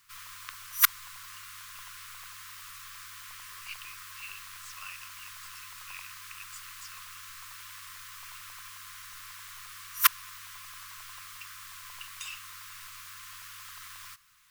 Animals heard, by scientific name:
Poecilimon affinis